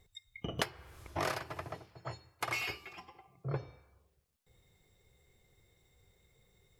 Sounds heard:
chink and clink, glass